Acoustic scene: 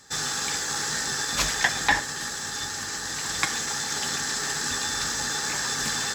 kitchen